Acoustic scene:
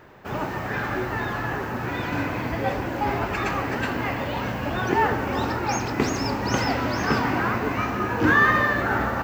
park